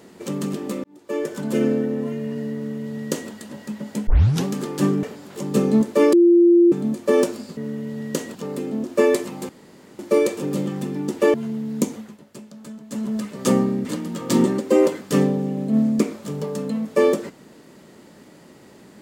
Funky tune
Uneek guitar experiments created by andy
Guitar, instrumental, strings